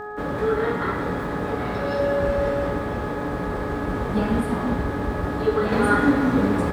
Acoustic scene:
subway station